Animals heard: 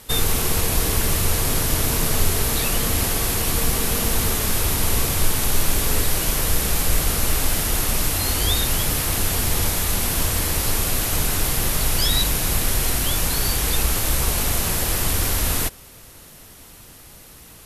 Eurasian Skylark, Hawaii Amakihi